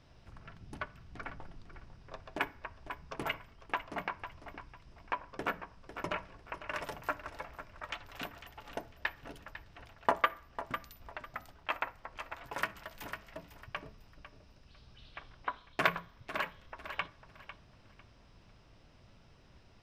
This was recorded using Zoom H6 XY configured microphones with 90-degree directionality on both sides of the microphones. No camera stand nor microphone stand is attached to it.
It was recorded in a rural villa in Pahang (Malaysia), sort of on top of the mountain and away from the busy roads.